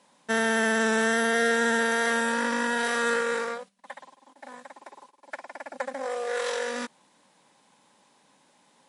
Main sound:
insect buzz